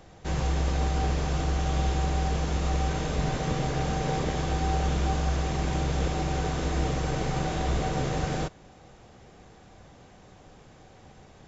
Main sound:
fan